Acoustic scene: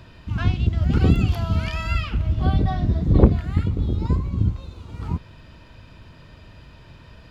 residential area